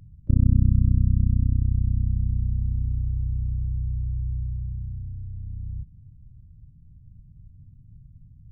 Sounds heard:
bass guitar, guitar, plucked string instrument, musical instrument, music